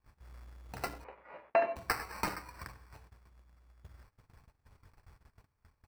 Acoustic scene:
kitchen